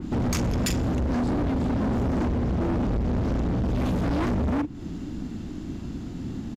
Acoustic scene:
restaurant